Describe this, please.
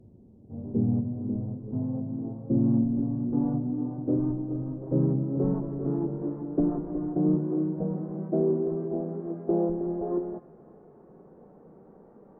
Synth Loop 7
Synth stabs from a sound design session intended for a techno release.
design, electronic, experimental, line, loop, music, oneshot, pack, sample, sound, stab, synth, techno